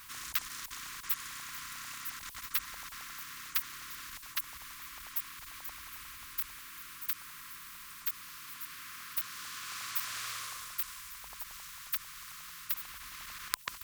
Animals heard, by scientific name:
Steropleurus brunnerii